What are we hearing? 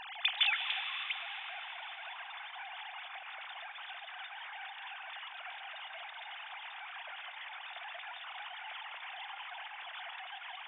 These are some bleeps and sweeps I made with my Moog Little Phatty Stage II synthesizer.
Each single sample in this file have different modulation settings.
I used misc LFO waves and LFO clock division settings (1/16, 1/8t, 1/4, 1/32).
The LFO master tempo is 105 BPM.
This file is the reversed version of another sample which I've uploaded here.